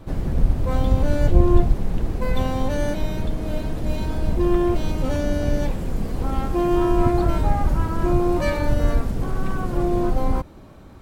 poorly recorded (phone) musicians playing / practicing sax&trumpet during the lockdown / freejazz mood in Toulouse (FR)